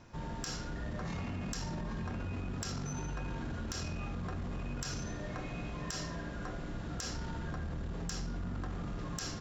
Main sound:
valve